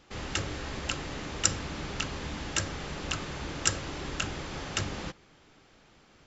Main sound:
valve